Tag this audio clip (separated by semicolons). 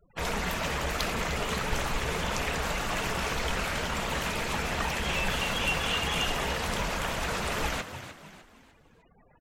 brook; creek; flowing; river; small; stream; water